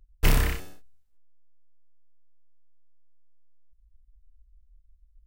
- ALIEN KIT MODBD Alien 2
Here is my first drum kit pack with some alien/otherworldly bass drums. More sounds coming! Can use the samples wherever you like as long as I am credited!
Simply Sonic Studios